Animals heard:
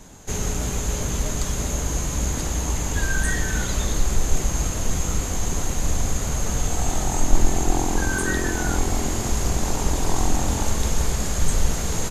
Long-tailed Manakin